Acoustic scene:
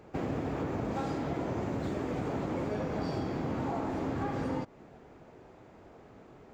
subway station